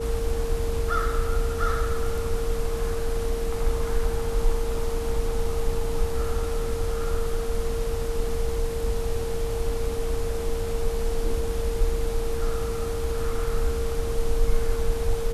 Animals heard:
American Crow